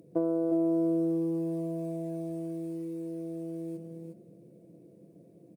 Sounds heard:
acoustic guitar, guitar, plucked string instrument, musical instrument, music